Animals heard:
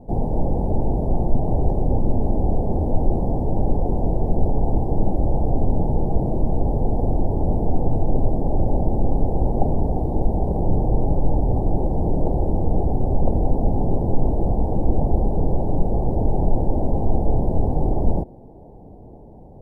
Hermit Thrush